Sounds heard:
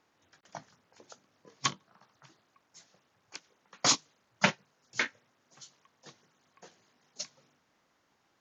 footsteps